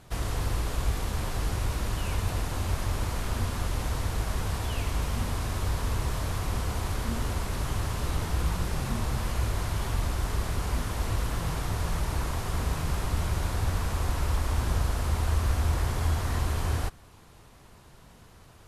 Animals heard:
Veery